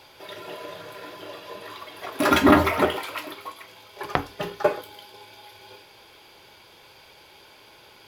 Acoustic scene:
restroom